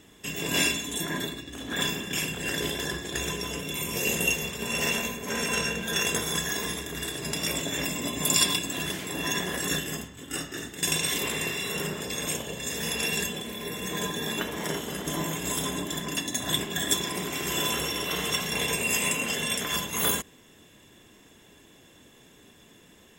stone sliding
A slab of stone continuously moved around on a sandy tiled floor. Might help to create some adventure sounds like big stone doors swinging open, or a stone lock being released.
Adventure, Cave, Concrete, Drag, Rock, Sliding, Stone